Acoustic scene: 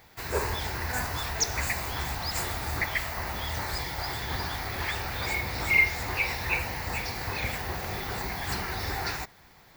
park